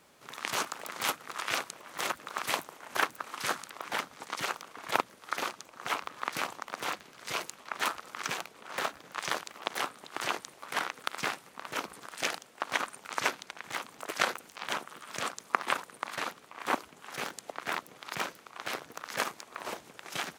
A Walk with stop
walks on the gravel road and stops next to the road. Recorded by Zoom 4 F and Sennheiser MKE 600
feet, foot, footstep, footsteps, forest, grass, gravel, step, steps, walk, walking